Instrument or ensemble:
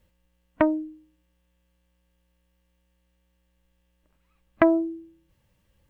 electric guitar